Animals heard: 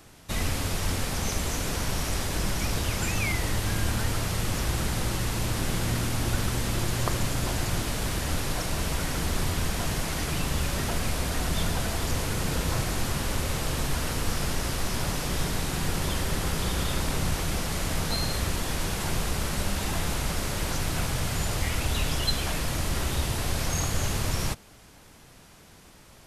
Yellow-crowned Euphonia